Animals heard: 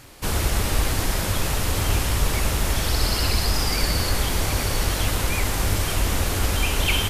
Black-headed Grosbeak, Orange-crowned Warbler